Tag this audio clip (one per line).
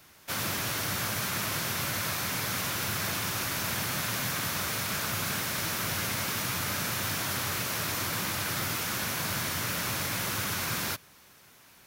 ambient
England
field-recording
Frome
natural-soundscape
nature
river
Somerset
UK
water
weir